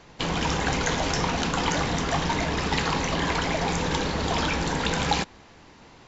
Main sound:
pump